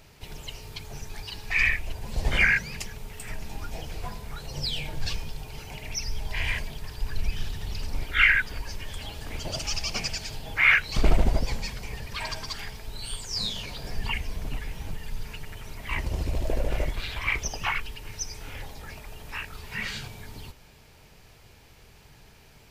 20100918.starling.fluttering.03
birds (mostly Starling) calling and fluttering near the mic. Recorded with Sennheiser ME62(K6) at Centro de Visitantes Jose Antonio Valverde, Donana, Spain